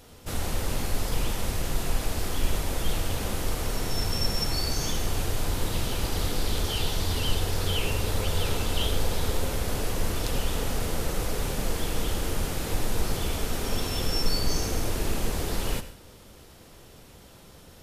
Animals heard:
Black-throated Green Warbler, Ovenbird, Red-eyed Vireo, Scarlet Tanager